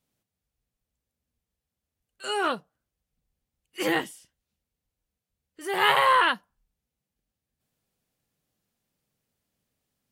Screams of a female warrior on the battle field. Encouraging her companions forward, taking blows, giving blows and hacking something to pieces. #adpp
Recorded using a RODE NT-1 Microphone through a UK=r22-MKII interface using REAPER.
I recorded this within a blanket fort to reduce external noise and potential echo.